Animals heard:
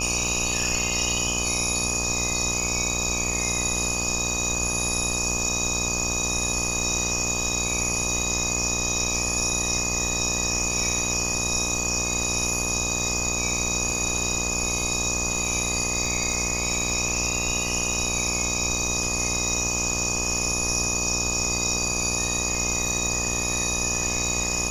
Buff-throated Woodcreeper, Goeldi's Antbird, Hauxwell's Thrush, Spot-winged Antshrike, Striped Woodcreeper, Undulated Tinamou